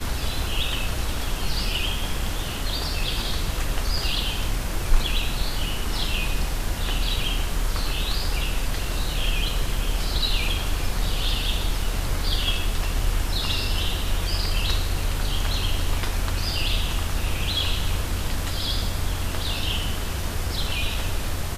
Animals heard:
Red-eyed Vireo